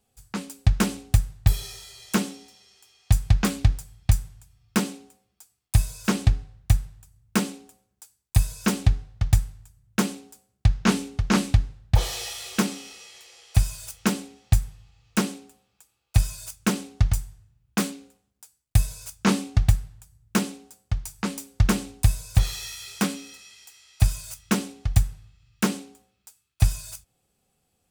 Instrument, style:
drum kit, hiphop